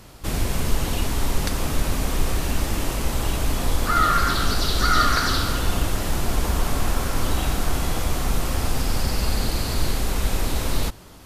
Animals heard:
American Crow, Ovenbird, Pine Warbler, Red-eyed Vireo